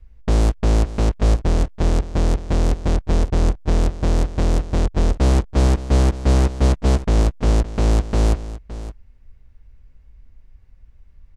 Power Bass Electro House Synth (SAW+SQUARE)
Electro bass hook progression. Use this as a basis for an electro house track. Add a kick, snare, loop, house leads, fx, whatever you want.
saw, dance, progression, bpm, square, electronic, progressive, synth, house, bass, movement, 128, electro